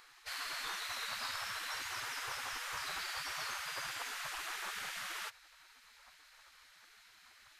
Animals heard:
Winter Wren